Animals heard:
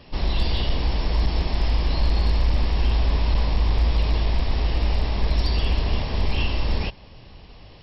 Black-throated Green Warbler, Dark-eyed Junco, Great Crested Flycatcher, Red-eyed Vireo